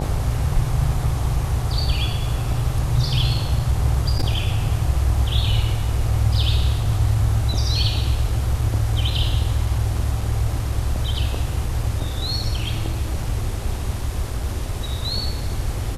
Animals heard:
Eastern Wood-Pewee, Red-eyed Vireo